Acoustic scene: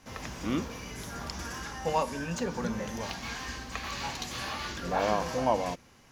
restaurant